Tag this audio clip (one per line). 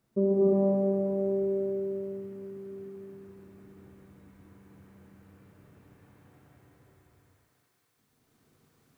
acoustic
flickr
guzheng
kayageum
kayagum
koto
pluck
string
zheng
zither